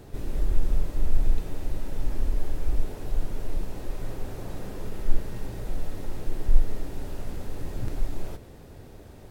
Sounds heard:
thunder, thunderstorm